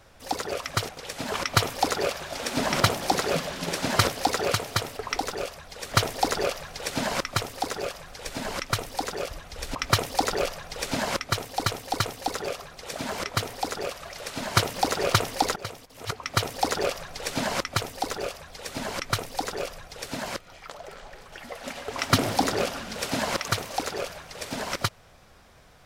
This is a short extract from a sound installation 'The Ocean Misses a Beat' commissioned for a festival in Plymouth, UK and subsequently presented in Chester as part of the 'Up the Wall' Festival. It features recordings of the sea I made at Heybrook Bay in Devon.